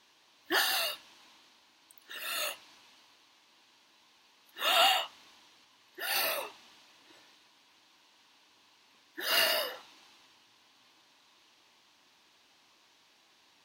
female sharp inhale sounds
Some female inhales recorded for the moment of drowning and getting out of water
breath, breathing, drowning, gasp, horror, inhale